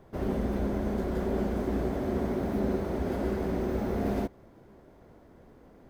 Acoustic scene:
subway